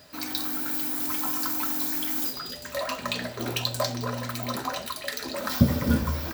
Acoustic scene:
restroom